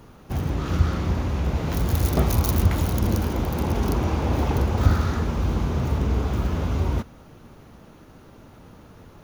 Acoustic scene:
residential area